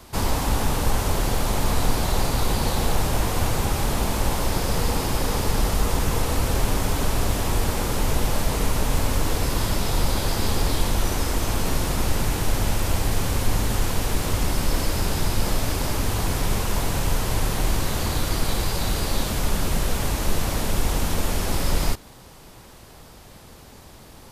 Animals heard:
Brown Creeper, Dark-eyed Junco, Ovenbird